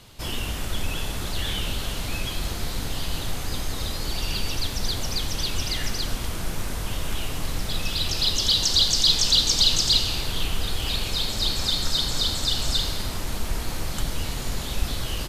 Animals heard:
Eastern Wood pewee, Ovenbird, Red-eyed Vireo, Scarlet Tanager